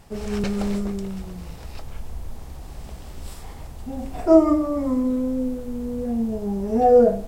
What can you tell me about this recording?
My three year old Malamute, Boris, bemoaning the fact that my wife has left him alone with me.
dog, husky, malamute, moan, howl, wolf, field-recording